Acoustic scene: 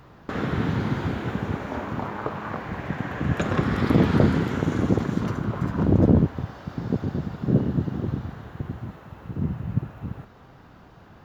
street